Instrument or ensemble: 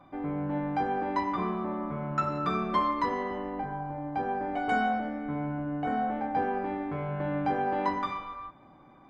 solo piano